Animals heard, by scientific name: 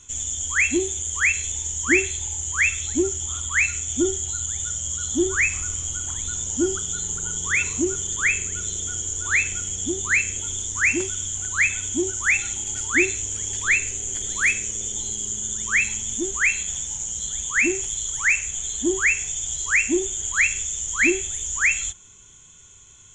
Leptodactylus fuscus, Leptodactylus labyrinthicus